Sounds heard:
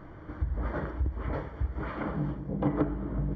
door open close